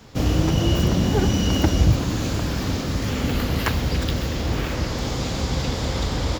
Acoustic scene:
residential area